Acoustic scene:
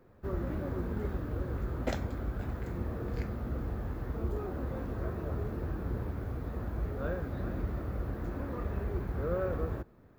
residential area